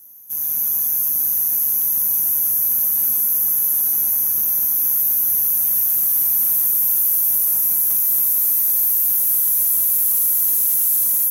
Japan Kashiwa Insects Far and Upclose
In Kashiwa, Chiba, Japan. East of Tokyo. Late October 2016. I noticed some cricket-like sounds. I walked around a field a small forrest to capture several of the insect sounds. At 2/3rd of the recording I got really close to a really intense and high-pitched one.
Recorded with Zoom H2n in MS-stereo.
ambiance, ambience, animals, atmosphere, autumn, chirping, cicada, cicadas, cricket, crickets, dark, evening, fall, fauna, field-recording, high-pitched, insect, insects, Japan, Japanese, Kashiwa, nature, night, village, ville, walk, walking